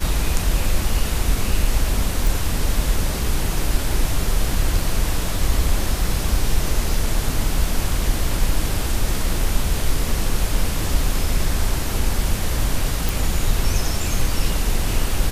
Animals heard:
Black-throated Green Warbler, Brown Creeper, Scarlet Tanager